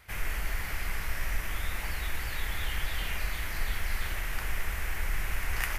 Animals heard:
Black-throated Blue Warbler, Ovenbird, Veery